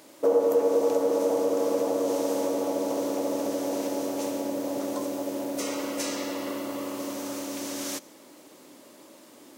ghost gong
cool effect made by dragging a rubber tipped mallet across the gong, instead of striking it. Creates a soft eerie atmosphere.
gear: 2X AKG 451EB,2X RDL STM-2, Casio DA-1 DAT
gong, eerie, metal, sound, ghostly, percussion, effect